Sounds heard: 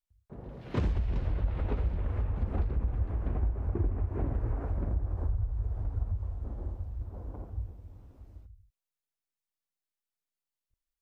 thunder, thunderstorm